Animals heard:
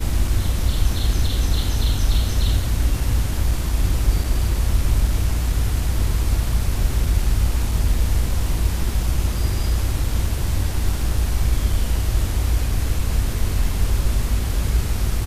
Black-throated Green Warbler, Ovenbird